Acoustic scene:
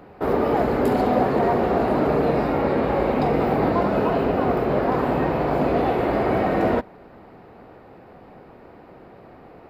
crowded indoor